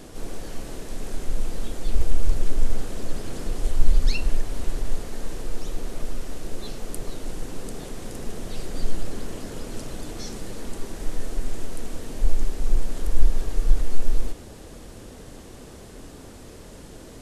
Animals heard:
Hawaii Amakihi